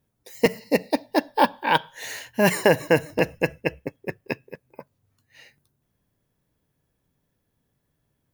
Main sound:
laughter